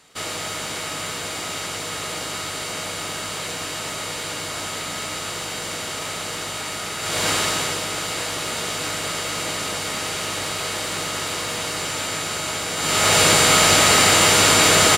radio noise 1
Radio noise recorded in air band.
icom, noise, ic-r20, 2m-band, radio, airband